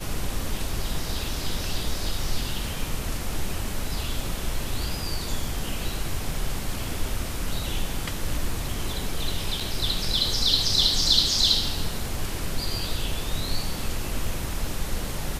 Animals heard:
Eastern Wood pewee, Ovenbird, Red-eyed Vireo